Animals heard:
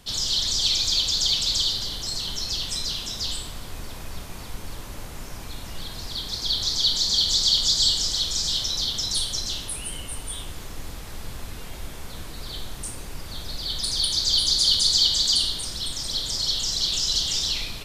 Ovenbird, Scarlet Tanager, Unknown Mammal